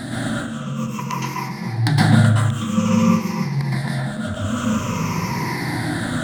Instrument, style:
drum kit, funk